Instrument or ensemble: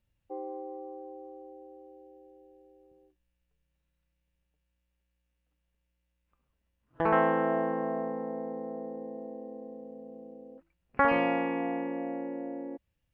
electric guitar